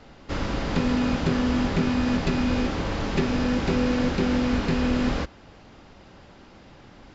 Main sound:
slide rail